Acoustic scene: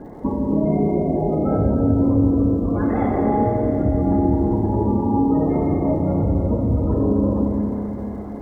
crowded indoor